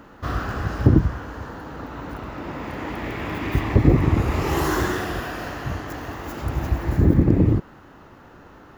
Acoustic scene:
street